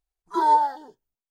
Dialogue, Pained Yelp, Loud, A
Some pained vocal exclamations that I recorded for a university project. My own voice, pitched down 20%. These are the original stereo files, though I suggest converting them to mono for easier use in your projects.
An example of how you might credit is by putting this in the description/credits:
The sound was recorded using a "H6 (XY Capsule) Zoom recorder" on 15th December 2017.